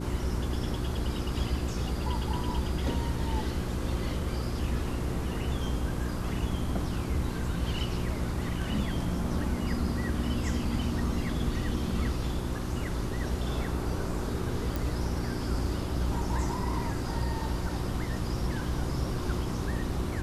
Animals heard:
Rufous-naped Wren